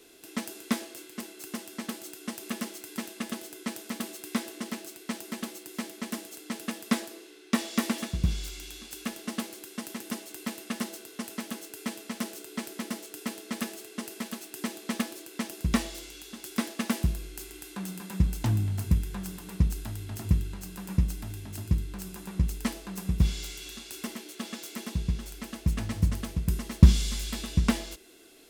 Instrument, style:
drum kit, jazz